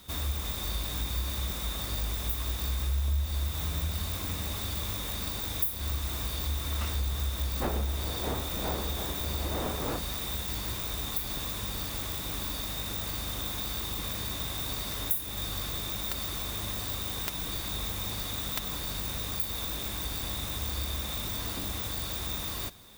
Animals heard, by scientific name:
Poecilimon macedonicus